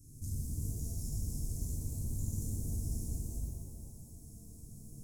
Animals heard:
Blue Jay, Red-bellied Woodpecker